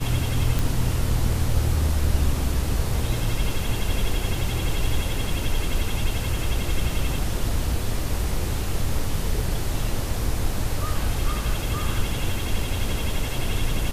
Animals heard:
American Crow, Red-breasted Nuthatch